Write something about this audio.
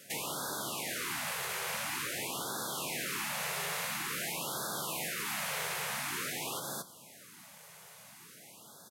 Clara Hose cleaning floor
Cleaning of floor with a hose.